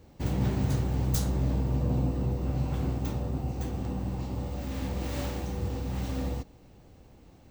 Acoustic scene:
elevator